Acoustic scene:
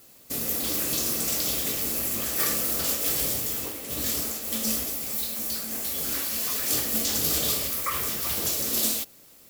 restroom